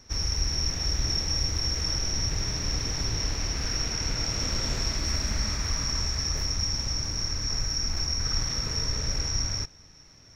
The sound of cicada in the trees after dusk outside of Zaim art lab, Yokohama, Japan.
cicada, insect, japan, nature, trill